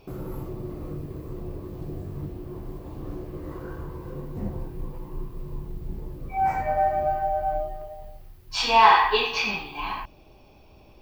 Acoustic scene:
elevator